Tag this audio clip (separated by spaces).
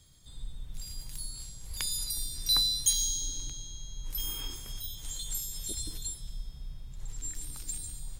engelsrufer klangkugel